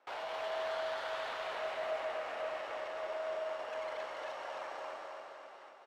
Valencia Manises airport departure 2- outside the plane and getting on
On the airport runway waiting to get on the airplane. The engines of the airplane and other crafts can be heard. Then there is the entrance to the cabin and the cabin ambiance when people are seating and placing their luggage
Recorded with binaural head-worn microphones soundman okm